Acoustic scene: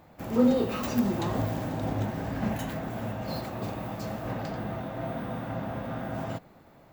elevator